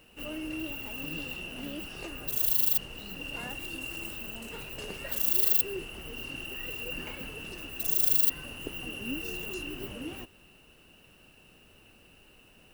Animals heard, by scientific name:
Rhacocleis germanica